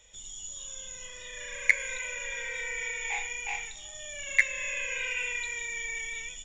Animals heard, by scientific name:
Leptodactylus labyrinthicus, Physalaemus albonotatus, Pithecopus azureus